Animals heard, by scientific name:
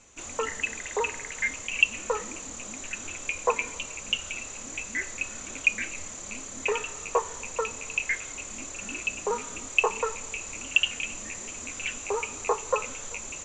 Boana faber, Leptodactylus latrans, Sphaenorhynchus surdus